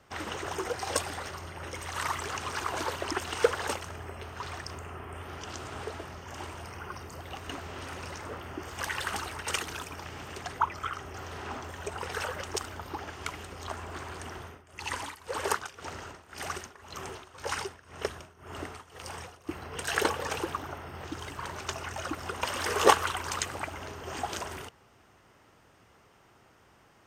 seashore tunisia - stone light
beach, seashore, tunisia